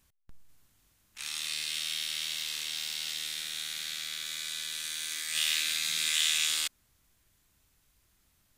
Sound of a eletric teeth brush
Teeth, Eletric